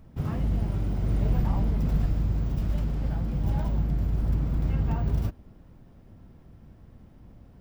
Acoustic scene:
bus